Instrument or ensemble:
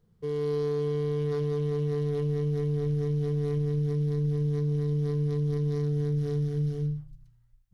tenor saxophone